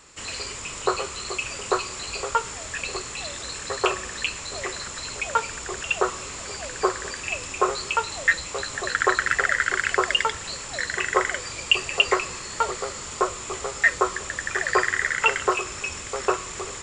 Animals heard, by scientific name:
Boana bischoffi, Boana faber, Boana leptolineata, Dendropsophus minutus, Elachistocleis bicolor, Physalaemus cuvieri, Sphaenorhynchus surdus